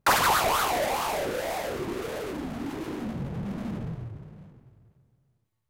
FX Laser house falling 3 128
Falling effect frequently used in electro house genre.
dance, effect, electro, falling, fx, house, laser, shots, synth